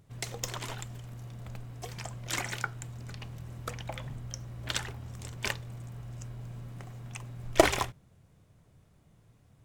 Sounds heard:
liquid